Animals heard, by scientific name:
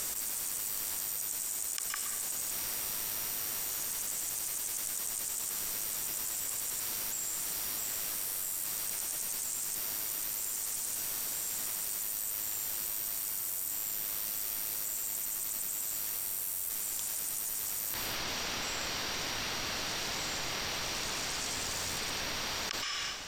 Roeseliana roeselii